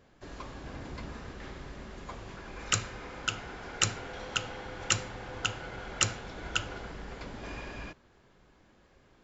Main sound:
valve